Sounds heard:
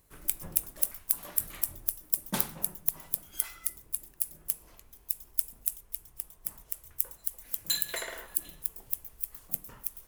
scissors, domestic sounds and home sounds